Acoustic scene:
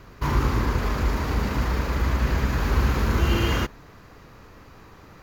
street